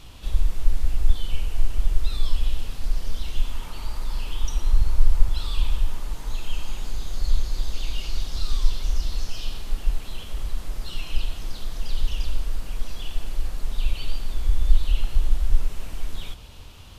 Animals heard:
Black-and-white Warbler, Black-throated Blue Warbler, Eastern Wood pewee, Ovenbird, Pine Warbler, Red-eyed Vireo, Yellow-bellied Sapsucker